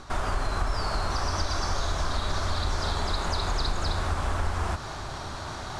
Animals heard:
Black-throated Blue Warbler, Ovenbird, Red-eyed Vireo